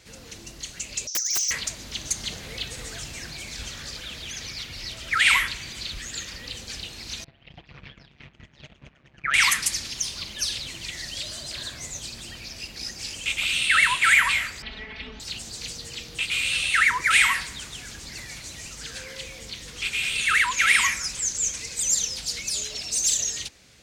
In nature park Mwere, Uganda, early morning.